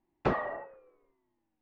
Ricochet metal4
pow, wood, metal, bang, ting, gun, ping, snap, ricochet, shoot, crack